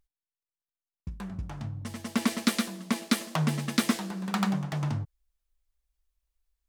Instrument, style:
drum kit, neworleans